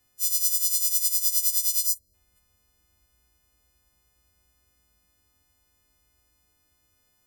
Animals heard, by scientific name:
Chorthippus binotatus